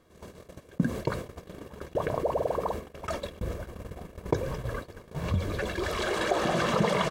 bay of fundy 02
Quiet waves lapping again some rocks on the Nova Scotia Side of the Bay of Fundy. This one is particularly gurgly. Any static type of noises are coming from the water moving through the seaweed near the microphones. Recorded with AT4021 mics into a modified Marantz PMD 661.